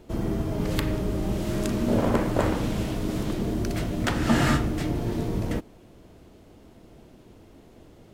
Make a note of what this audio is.
Heavy Trash Hit
Me hitting a trash can very hard.
can, hit, MTC500-M002-s13, trash